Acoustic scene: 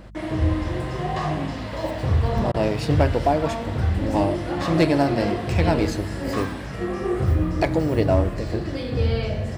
cafe